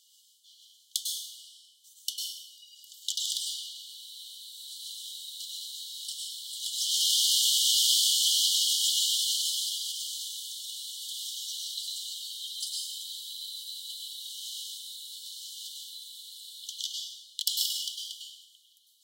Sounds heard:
door open close, light switch, toilet flushing